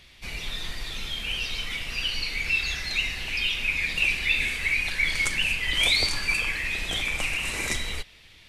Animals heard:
Iiwi, Red-billed Leiothrix